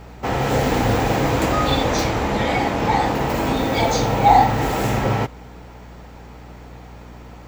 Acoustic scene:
elevator